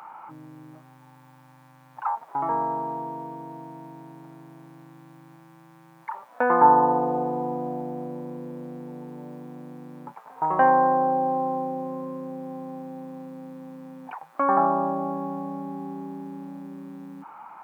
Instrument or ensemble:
electric guitar